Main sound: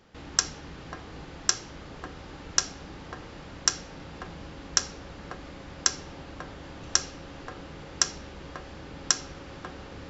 valve